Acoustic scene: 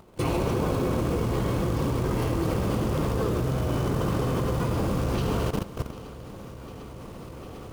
subway